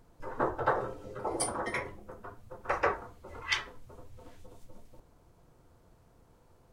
Recorded with Zoom H1. Working with pieces of wood blocks. Edited with reverb.
ambient, indoor, rythmic, tools, wood, working